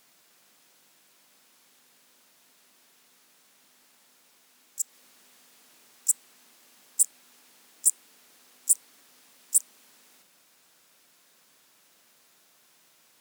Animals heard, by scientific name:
Eupholidoptera schmidti